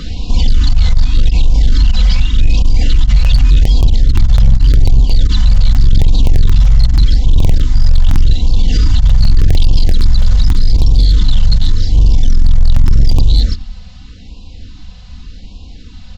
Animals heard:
Eurasian Skylark